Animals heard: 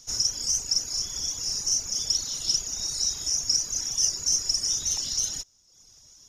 Dusky-capped Greenlet, Piratic Flycatcher